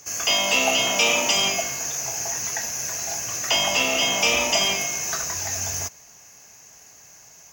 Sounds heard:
phone ringing, running water